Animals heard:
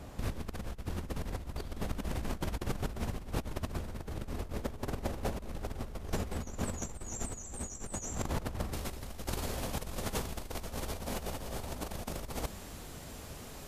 Black-and-white Warbler, Yellow-bellied Flycatcher